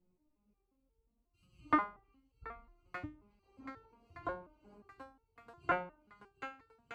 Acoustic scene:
kitchen